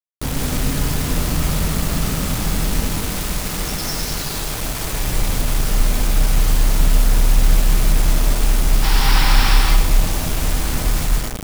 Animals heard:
American Crow, Magnolia Warbler